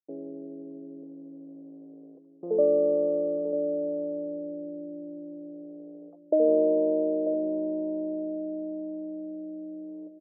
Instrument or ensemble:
electric guitar